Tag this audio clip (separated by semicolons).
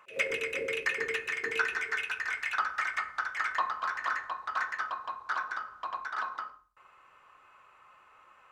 remix; claves; transformation